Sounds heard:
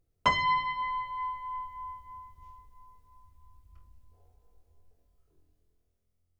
piano, keyboard (musical), musical instrument, music